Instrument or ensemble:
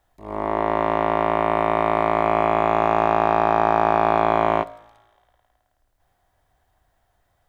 accordion